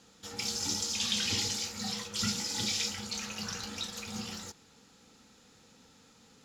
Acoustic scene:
restroom